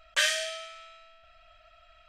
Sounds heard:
gong, percussion, musical instrument, music